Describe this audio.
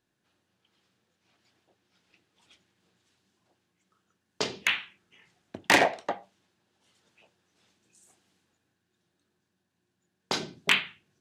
Male Basic#01
Racking of the pool balls then breaking and then shooting the balls into the pockets.